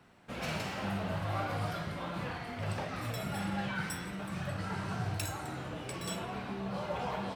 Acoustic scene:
restaurant